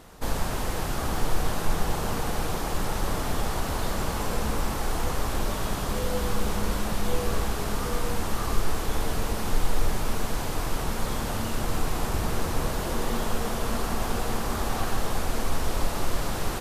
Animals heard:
American Crow, Mourning Dove